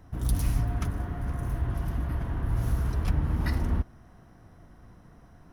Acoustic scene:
car